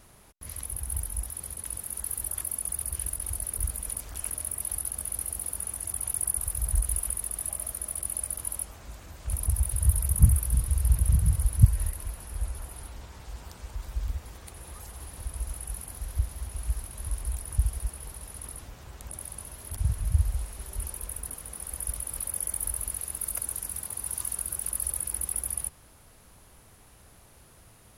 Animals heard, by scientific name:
Tettigonia viridissima